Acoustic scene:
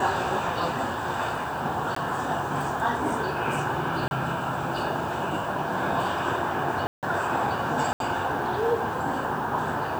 residential area